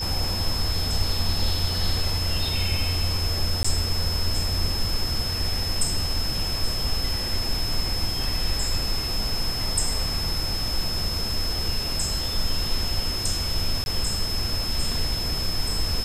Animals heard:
Eastern Chipmunk, Hermit Thrush, Ovenbird, Wood Thrush